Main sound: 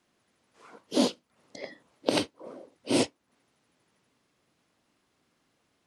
sniff